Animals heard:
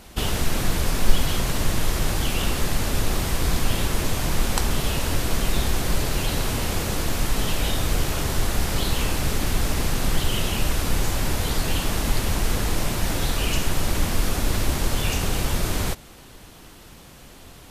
Red-eyed Vireo